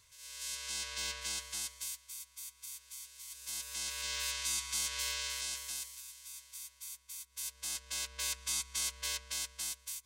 spacial communication sound with heavy lfo